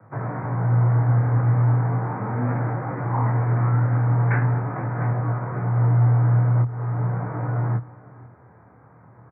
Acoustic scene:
elevator